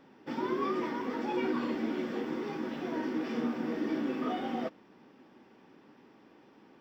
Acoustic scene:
park